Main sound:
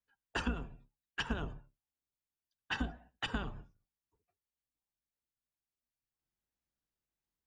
cough